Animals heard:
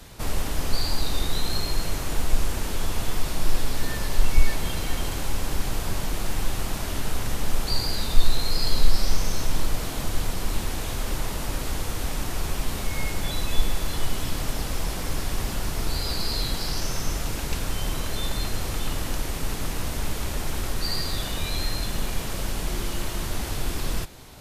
Black-throated Blue Warbler, Eastern Wood pewee, Hermit Thrush